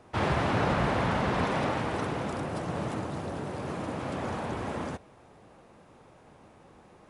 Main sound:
wind